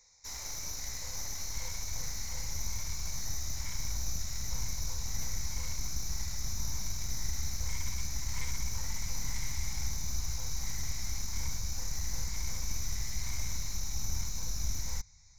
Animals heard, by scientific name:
Boana albopunctata, Boana lundii, Physalaemus cuvieri